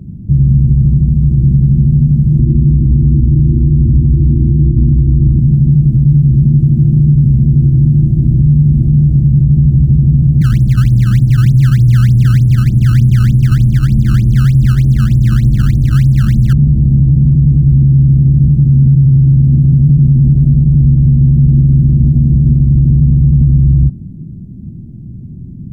A triple OSC with reverb, delay and echo.
It may be possible that there are some clics and bugs... sorry for that. This one was pretty hard to records properly.
darkness, reverb, sorrow, echo, gloomy, osc, black, space, evil, fx, glitch, dull, effect, deep, dark, shape, odds, cavern, cavernous